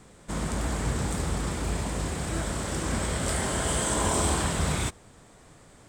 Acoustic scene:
street